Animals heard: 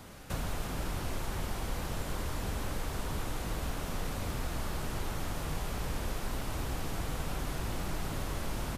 Golden-crowned Kinglet